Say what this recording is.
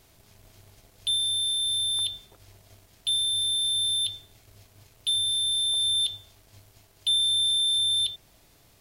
4 faint beeps emitted by a grill unit timer
beep, timer, machine